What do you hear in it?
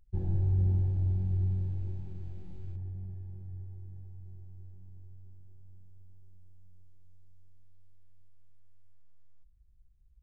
this is a g2 viola pizzicatto, transposed 2 octaves down, with 10 seconds fft reverb